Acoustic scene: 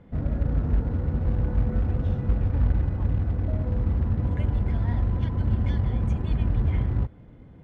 car